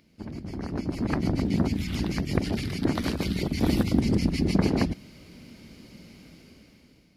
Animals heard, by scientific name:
Cicada orni